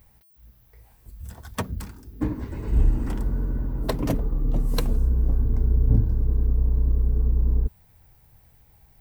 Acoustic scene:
car